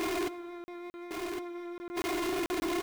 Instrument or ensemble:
viola